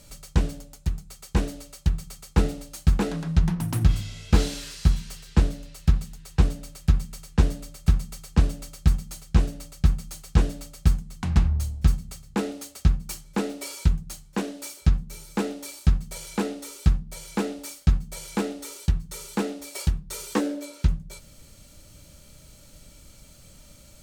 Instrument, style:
drum kit, dance